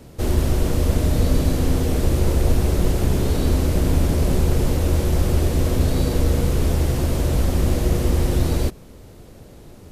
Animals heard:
Hermit Thrush